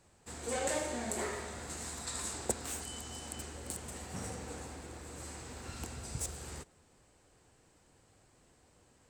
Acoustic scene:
subway station